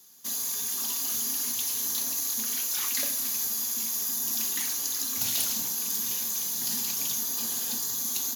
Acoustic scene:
kitchen